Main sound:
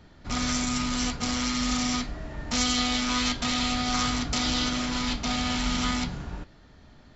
slide rail